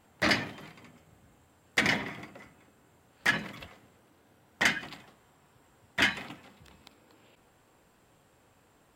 Recorded this using Samsung Galaxy S3. It is me hitting a rim with a basketball a few times. Use it for whatever you want.